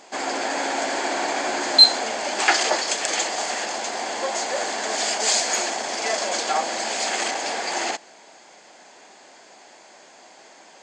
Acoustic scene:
bus